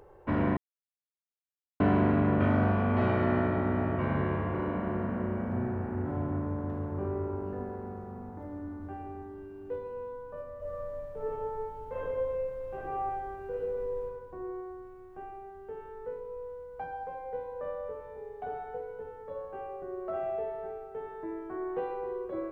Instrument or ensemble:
solo piano